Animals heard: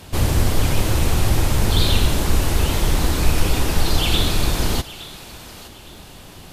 Ovenbird, Red-eyed Vireo